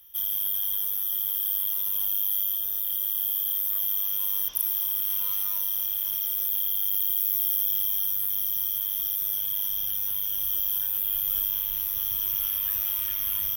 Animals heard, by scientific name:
Ruspolia nitidula